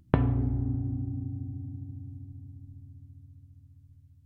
Hitting a metal barrel. Sounds a bit like a cong. Recorded with Shure SM 58.